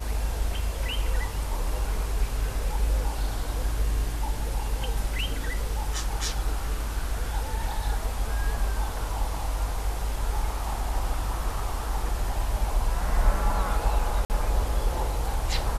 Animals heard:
Common Bulbul, Northern Puffback